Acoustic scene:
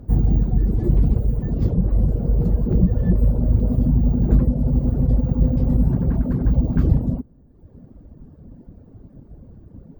bus